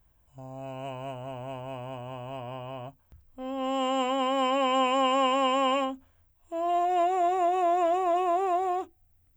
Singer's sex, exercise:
male, long tones